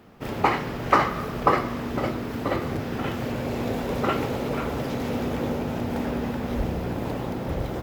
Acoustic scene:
residential area